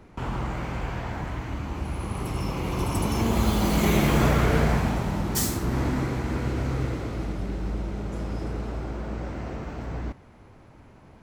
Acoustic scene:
street